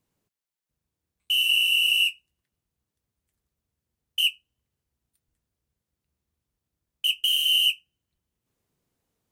Metal whistle in different durations for your project. Blown with high power and a tongued attack. I could not find the sound I wanted that I had in mind, and was tired of all the wimpy whistle sounds so I made my own with the whistle I keep on my car keys.
Recorded in stereo with a Zoom H5 and no processing.
umpire, coach, football, soccer, sport, referee, whistle